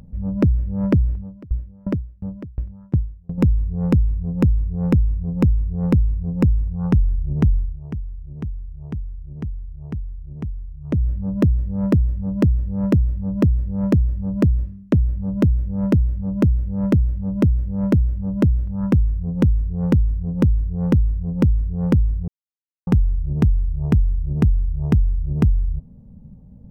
Kick and Bass Techno 1
Kick and Bass Techno loop
dance, electronic, kick, techno